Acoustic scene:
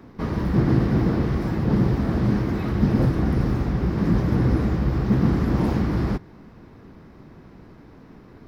subway